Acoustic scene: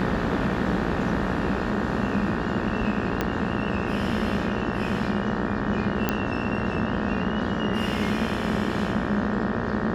subway station